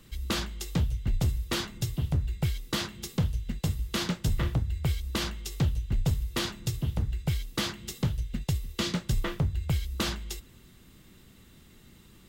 Heres a quality Fat "Street" beat ready for use in a aggressive Hip-Hop or Big-beat production.
Long sample containing subtle variations and a ending tail fx.
Lots of bass and sub in the kick, designed to bang hard in a car system.
PS:Would appreciate a link to interesting finished productions using it!